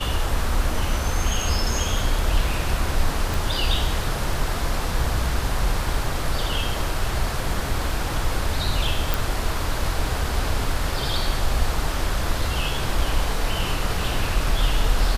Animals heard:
Black-throated Green Warbler, Red-eyed Vireo, Scarlet Tanager